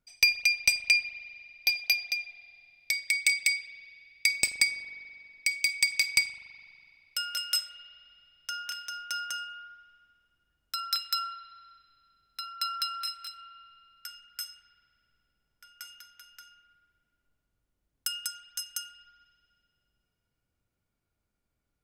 tapping glass
Empty and full glass dinging. Recorded with Zoom H2.
ding, glass, attention, toast, glasses